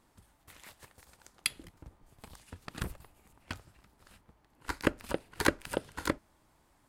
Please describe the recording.
a) stapler and b) puncher recorded at my small office with a Tascam DR-40.